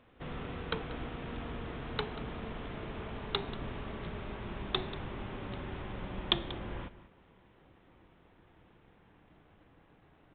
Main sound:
valve